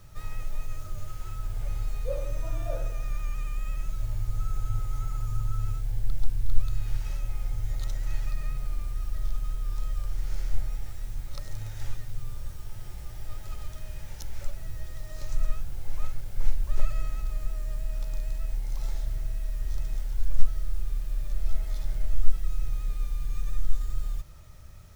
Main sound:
mosquito